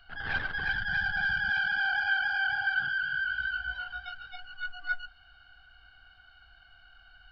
Sound of microphone echo being near the speakers. Recorded in small room . In record you can hear differend sounds that are related on microphone distance , and some clicks being added while recording.